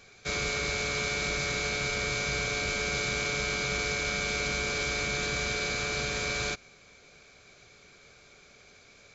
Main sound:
pump